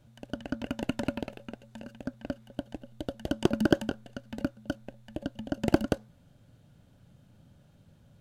Quiet tapping on a small wooden and hide drum
tap, drops, dripping, percussion, drum, raindrops, rain